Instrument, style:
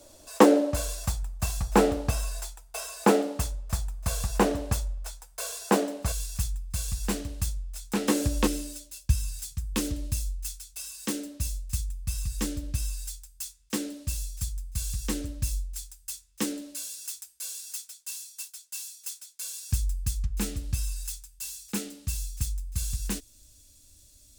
drum kit, hiphop